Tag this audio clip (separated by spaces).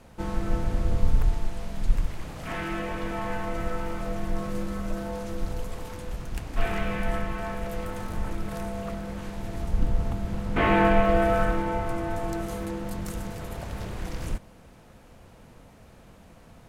Big-Ben Chimes Clock Field-Recording London Midnight Stereo